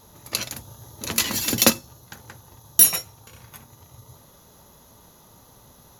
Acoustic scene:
kitchen